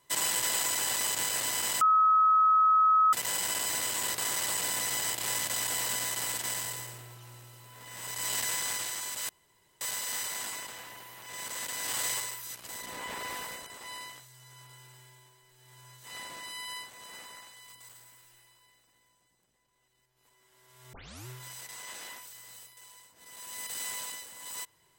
Electromagnetic Mic on Laptop
I recorded some internal workings of different things, the laptop working being one with an electromagnetic telephone pickup coil.
internal, electronics, buzzing, humming, noise, electrical, electrics, laptop, buzz, electromagnetic, hum